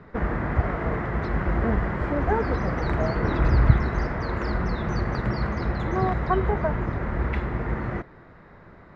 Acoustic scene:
park